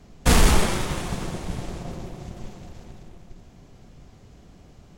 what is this
A totally synthetic explosion sound that could be the firing of a large gun instead of a bomb exploding. Unlike the lower-numbers in this series, this one's over-driven distortion portion is longer, compared to a relatively shorter reverberance. This creates a more greater sense of ripping power during the blast. Nevertheless, it could very well be a shell exploding or being fired (by artillery or a tank, or whatever you want). Like the others in this series, this sound is totally synthetic, created within Cool Edit Pro (the ancestor of modern-day Adobe Audition).
gun, good, bomb, fireball, blast, synthetic